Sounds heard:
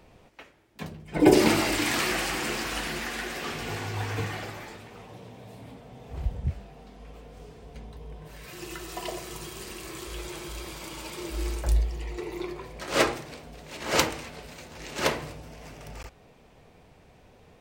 footsteps, running water, toilet flushing